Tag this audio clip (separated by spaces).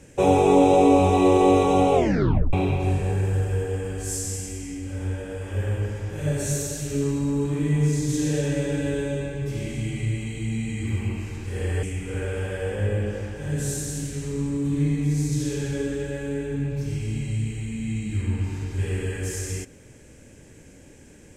choir dark epic vocals